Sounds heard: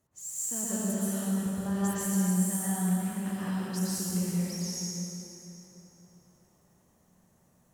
speech, human voice